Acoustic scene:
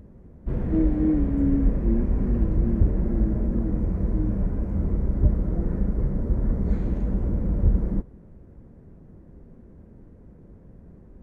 car